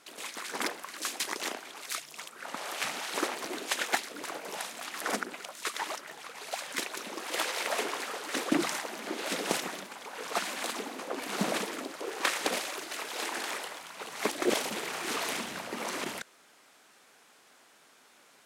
walking on shallow water. Shure WL183, Fel preamp, PCM M10 recorder. Recorded in an inlet near Las Negras (Almeria, S Spain)